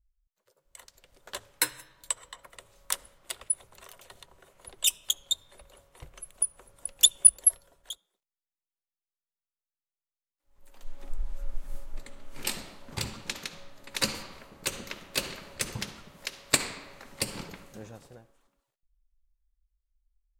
02 repairing a motorcycle
Sound of reapirnig motorcycle
Czech, CZ, Panska